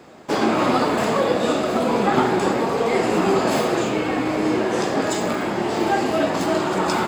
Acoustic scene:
restaurant